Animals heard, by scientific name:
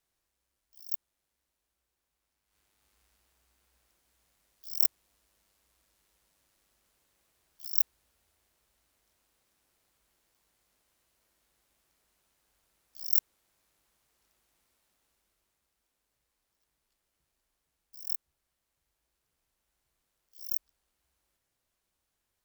Melanogryllus desertus